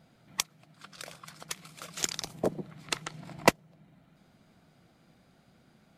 6 recordings of a small plastic first aid kit being opened and examined. Recorded with a 5th-gen iPod touch. Edited with Audacity.
case, first-aid, first, aid, kit, foley, plastic, first-aid-kit, health